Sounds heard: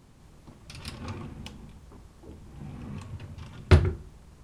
drawer open or close, domestic sounds and home sounds